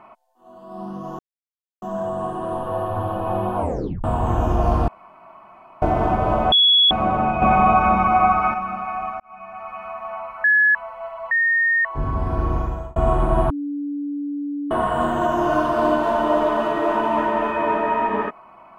Das Artefakt 3
A set of variations of a scary soundscape.
Entirely made on a PC with software. No Mic or Instrument used. Most of the software I used for this is available for free. Mainly used: Antopya, Chimera and the Alchemy Player.